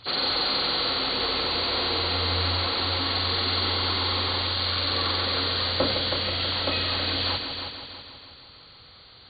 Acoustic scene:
restroom